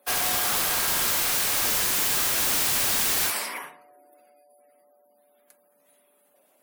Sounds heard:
bell ringing, vacuum cleaner